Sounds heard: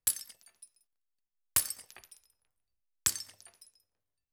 shatter, glass